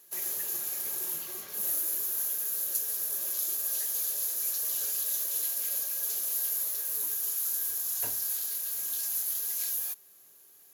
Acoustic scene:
restroom